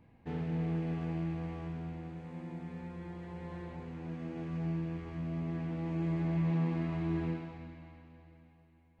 cinematic vio2
made with vst instruments by Hörspiel-Werkstatt Bad Hersfeld
ambience, ambient, atmosphere, background, background-sound, cinematic, dark, deep, drama, dramatic, drone, film, hollywood, horror, mood, movie, music, pad, scary, sci-fi, soundscape, space, spooky, suspense, thrill, thriller, trailer